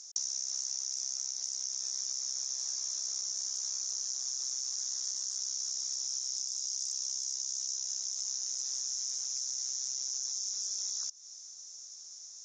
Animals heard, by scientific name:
Arunta perulata